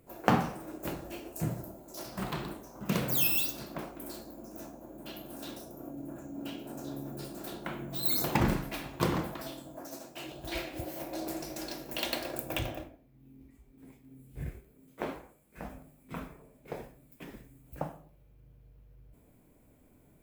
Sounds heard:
footsteps, running water, window open close